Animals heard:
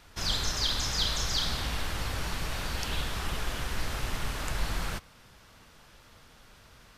Ovenbird, Red-eyed Vireo